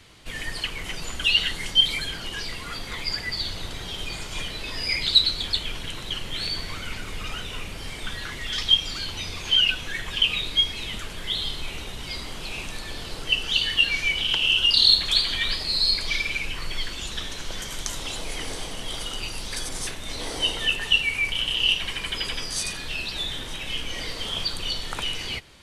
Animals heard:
Apapane, Iiwi